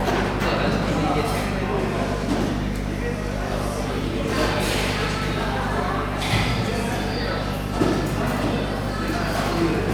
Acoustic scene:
cafe